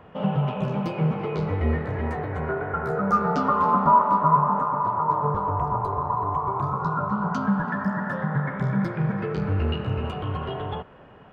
ARP A - var 5
ARPS A - I took a self created Juno (I own an Alpha-Juno 2) sound, made a little arpeggio-like sound for it, and mangled the sound through some severe effects (Camel Space, Camel Phat, Metallurgy, some effects from Quantum FX) resulting in 8 different flavours (1 till 8), all with quite some feedback in them. 8 bar loop at 4/4 120 BPM. Enjoy!
sequence, melodic, juno, arpeggio, 120bpm